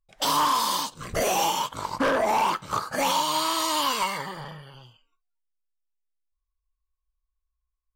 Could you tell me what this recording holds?
Zombie Burst
Creature, Growl, Horror, Monster, Roar, Scary, Scream, Zombie